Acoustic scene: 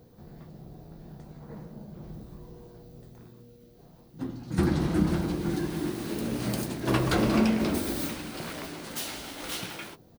elevator